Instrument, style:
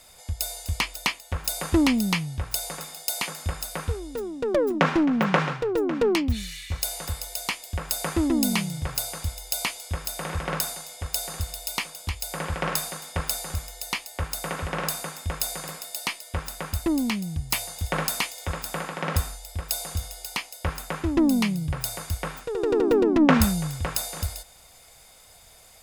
drum kit, latin